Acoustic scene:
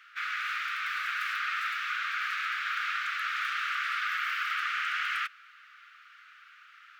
subway